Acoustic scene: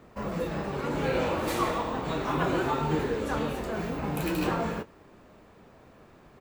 crowded indoor